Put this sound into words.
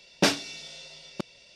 Snare Drum sample with Shure-PG52
Snare Drum sample, recorded with a Shure PG52. Note that some of the samples are time shifted or contains the tail of a cymbal event.
dataset, drums, drumset, sample, Shure-PG52, snare, snare-drum